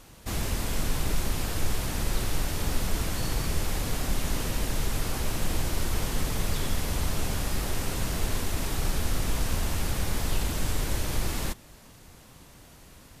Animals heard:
Blue-headed Vireo